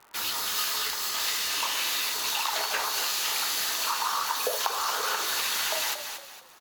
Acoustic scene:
restroom